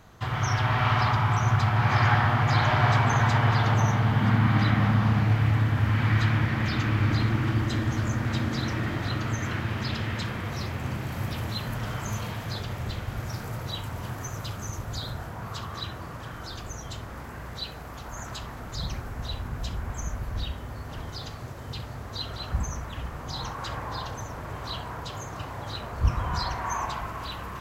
Sunny February afternoon, Røsnæs Kalundborg in Denmark. Garden surroundings. A single bird is singing, wind, bamboo bush weaves in the air, distant cars and a plane overfly. Recorded with Zoom H2 build in microphones.
airplane, ambience, ambient, bird, denmark, field-recording, garden, kalundborg, nature, plane, soundscape, wind